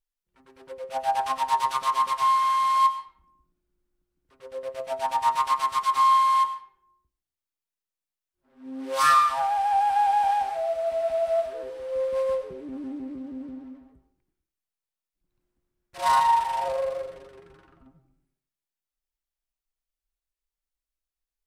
pvc fujara samples 2
Some more samples of PVC fujara flute in C.
ethnic-instruments, woodwind, overtones, overtone-flute, sample, fujara, pvc-fujara